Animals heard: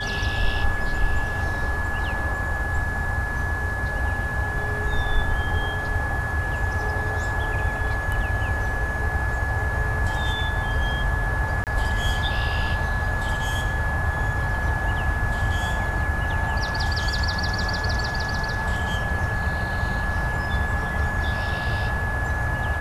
Baltimore Oriole, Black-capped Chickadee, Common Grackle, Gray Catbird, Red-winged Blackbird, Song Sparrow, Swamp Sparrow, White-breasted Nuthatch